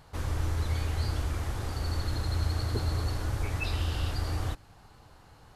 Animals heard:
Gray Catbird, Red-winged Blackbird